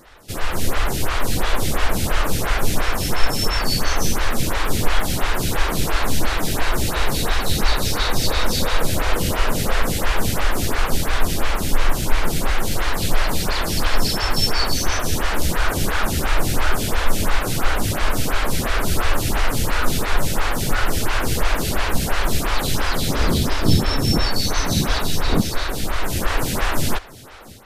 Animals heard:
American Crow, Black-throated Green Warbler, Ovenbird